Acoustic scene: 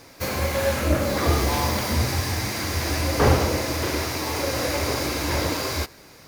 restroom